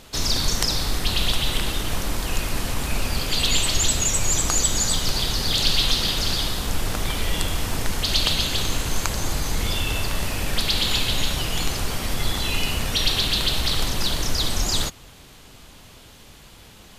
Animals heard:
Black-and-white Warbler, Brown Creeper, Ovenbird, Wood Thrush